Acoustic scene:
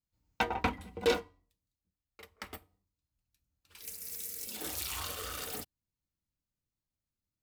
kitchen